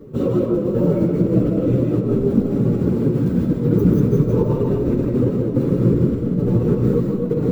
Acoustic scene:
subway